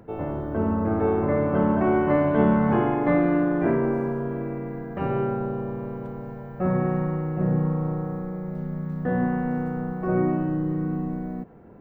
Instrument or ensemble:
solo piano